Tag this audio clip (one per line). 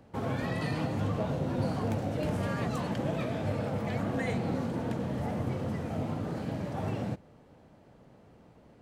walla
Croatia
busy
city
people
street
external
traffic
Dubrovnik
bustle
crowd
surround
field-recording
mediterranian
noisy
ambience
4ch
tourist